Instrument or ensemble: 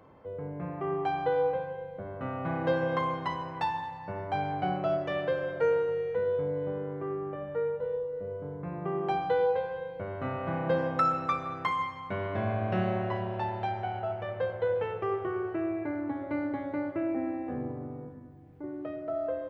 solo piano